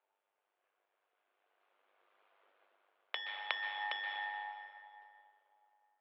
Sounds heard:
chink and clink, glass